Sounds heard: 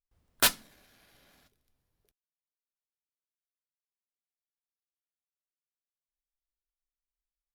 fire